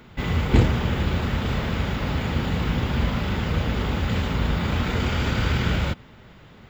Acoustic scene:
street